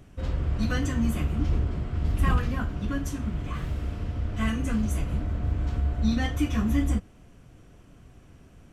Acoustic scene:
bus